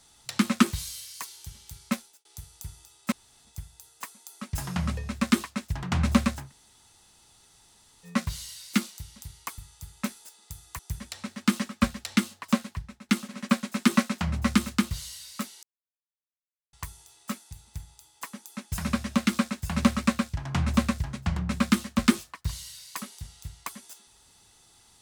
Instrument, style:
drum kit, latin